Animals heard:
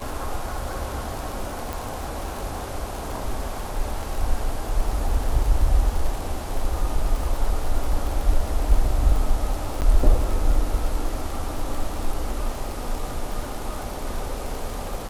Canada Goose